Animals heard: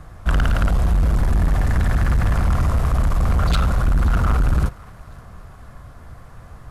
unidentified bird